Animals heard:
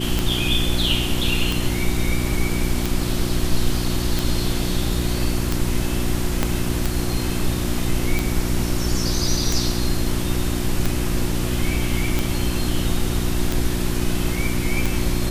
Black-capped Chickadee, Black-throated Blue Warbler, Chestnut-sided Warbler, Ovenbird, Red-breasted Nuthatch, Scarlet Tanager, Tufted Titmouse